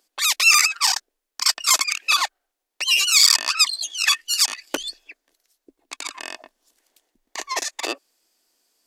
Shivering Sound 05 - Felt-tip pen on glass window
Really unpleasant noises in this pack.
They were made for a study about sounds that creates a shiver.
Not a "psychological" but a physical one.
Interior - Stereo recording.
Tascam DAT DA-P1 recorder + AKG SE300B microphones - CK91 capsules (cardioid)
glass, pen, shiver, unpleasant, window